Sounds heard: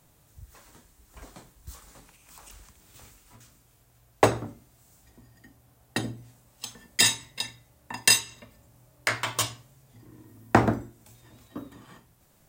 cutlery dishes, footsteps